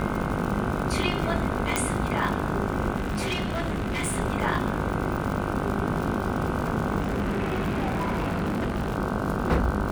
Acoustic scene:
subway